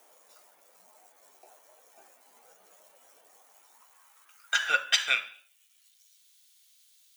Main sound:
cough